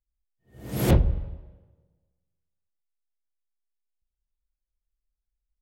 I recorded a lot of sounds in the area, and edited them into a series of thrilling sound effects.